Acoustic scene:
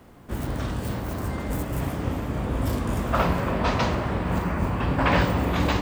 residential area